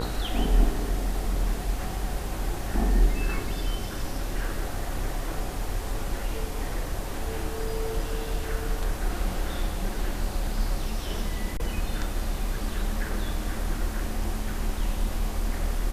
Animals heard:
Blue-headed Vireo, Hermit Thrush, Northern Parula